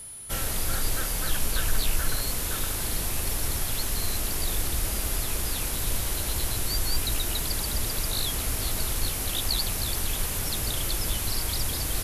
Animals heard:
Erckel's Francolin, Eurasian Skylark, Hawaii Amakihi